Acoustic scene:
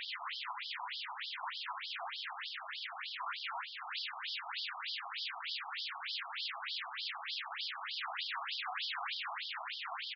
restroom